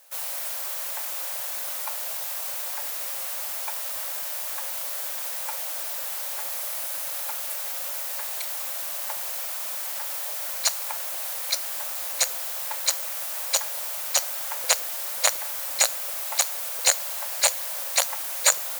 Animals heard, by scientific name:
Eupholidoptera smyrnensis